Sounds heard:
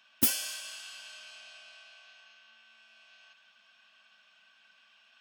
hi-hat, cymbal, percussion, musical instrument, music